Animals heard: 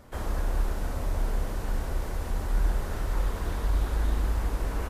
Ovenbird